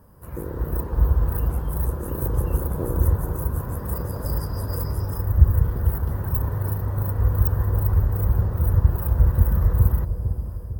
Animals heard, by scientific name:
Chorthippus vagans